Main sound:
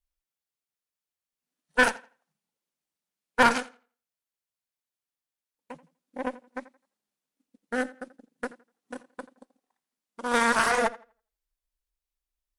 insect buzz